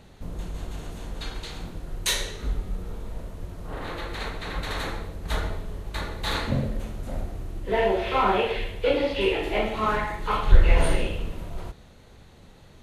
The sound of a Lift/elevator recorded in the National Museum of Scotland, Edinburgh.
Recorded on a Sharp Mini disc recorder and an Audio Technica ART25 Stereo Mic
scotland, lift, museum, elevator